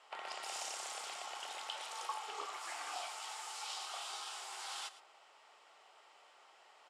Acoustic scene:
restroom